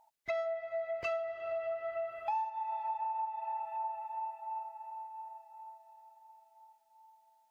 small piccolo flute sample made with electronic music-software
flute, hall, piccolo